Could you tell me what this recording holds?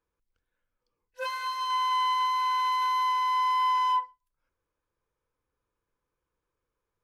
Flute - B5 - bad-attack
Part of the Good-sounds dataset of monophonic instrumental sounds.
instrument::flute
note::B
octave::5
midi note::71
good-sounds-id::3082
Intentionally played as an example of bad-attack
B5, flute, good-sounds, multisample, neumann-U87, single-note